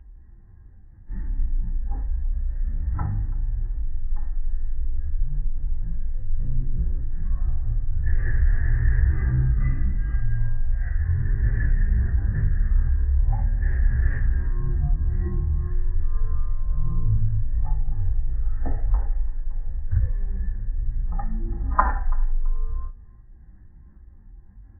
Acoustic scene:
cafe